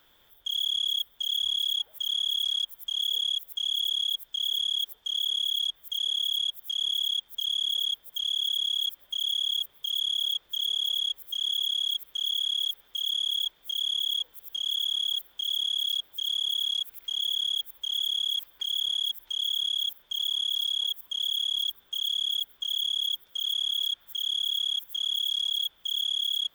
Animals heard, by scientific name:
Oecanthus pellucens